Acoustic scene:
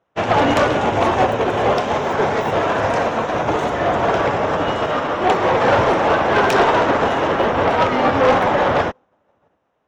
crowded indoor